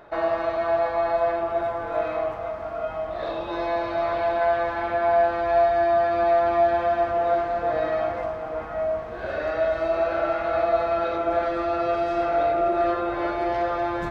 Tangier-call to prayer
Typical friday's call to prayer (extract) among a quite urban ambient. The natural delay effect is generated by the sound bouncing over the buildings walls.
Zoom H2
Tangier
january 2011
Morocco, prayer, street